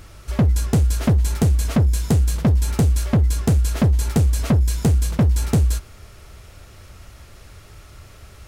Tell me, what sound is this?
Tekno Loop 1
175 BPM, made with Caustic 3.